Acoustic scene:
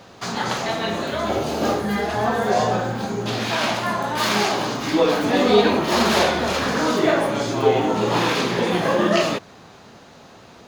cafe